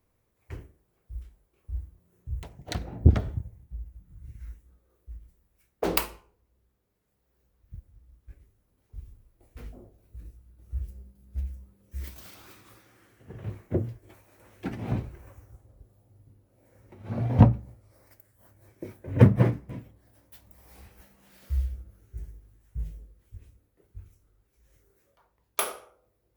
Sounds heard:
door open close, footsteps, light switch, wardrobe drawer open close